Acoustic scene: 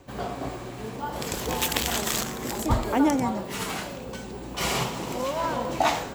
cafe